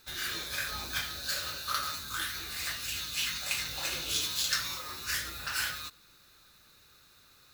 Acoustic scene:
restroom